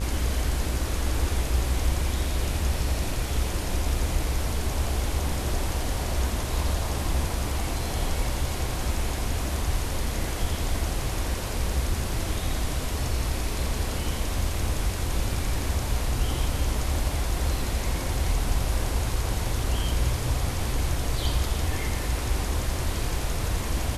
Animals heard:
unidentified bird